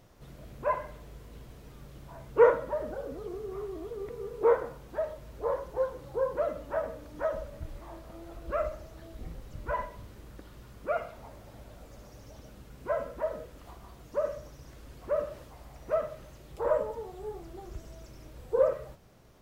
Dogs barking in the countryside.
barks, dogs, dogs-barking